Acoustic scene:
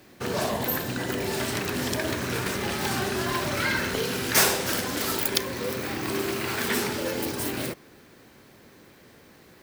crowded indoor